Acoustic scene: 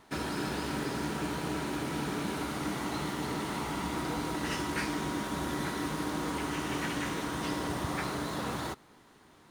park